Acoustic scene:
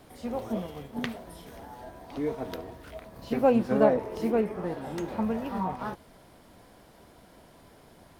crowded indoor